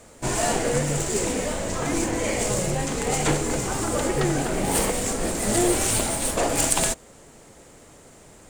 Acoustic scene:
crowded indoor